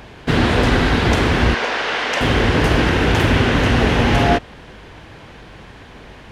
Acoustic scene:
subway station